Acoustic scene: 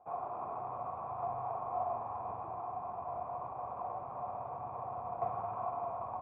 residential area